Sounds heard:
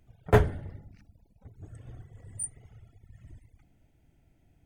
drawer open or close, domestic sounds and home sounds